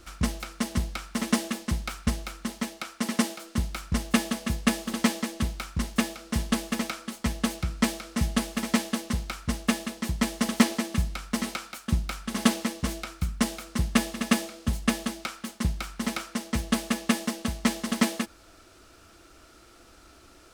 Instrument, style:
drum kit, latin